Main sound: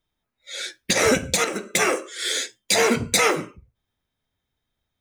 cough